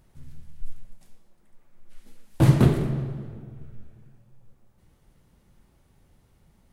plastic garbage can kicks
Kicking a short garbage can with lid in stairwell, with a lid.
Recorded on a Zoom H4n, cleaned with iZoetopeRx.
field-recording, garbage-can, impact, kick, plastic, thud